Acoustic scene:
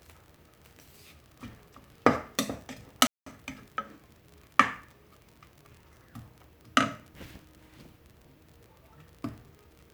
kitchen